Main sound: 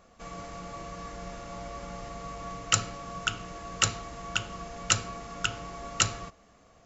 valve